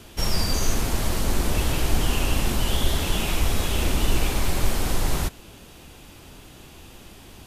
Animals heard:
Black-throated Green Warbler, Scarlet Tanager, Veery